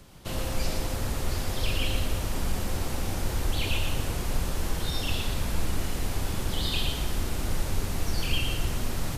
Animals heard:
Red-eyed Vireo